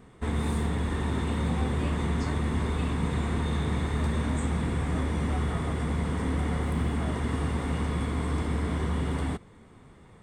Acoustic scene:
subway